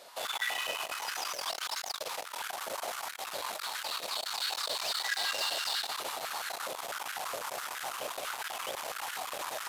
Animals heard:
Chestnut-sided Warbler, Eastern Wood pewee, Ovenbird, Red Squirrel, Wood Thrush